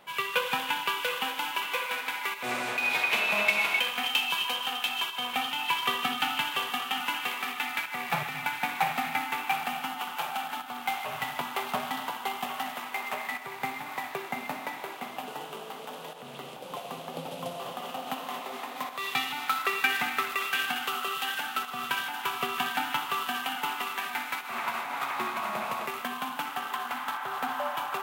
ARP Synth and Chords FX
chords, synth